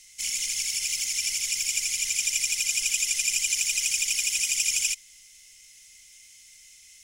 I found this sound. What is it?
autumn insects4
autumn, fall, field-recording, forest, insects, japan, japanese, nature